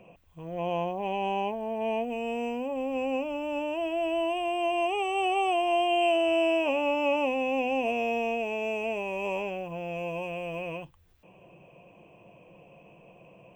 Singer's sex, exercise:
male, scales